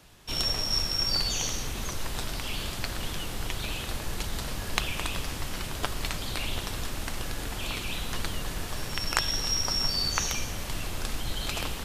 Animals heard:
Black-throated Green Warbler, Red-eyed Vireo, Rose-breasted Grosbeak